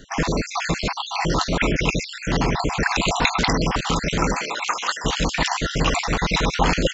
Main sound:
pump